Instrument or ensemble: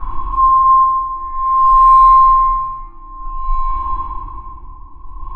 glockenspiel